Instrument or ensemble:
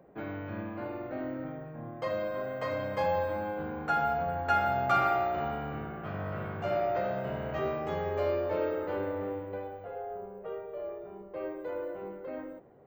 solo piano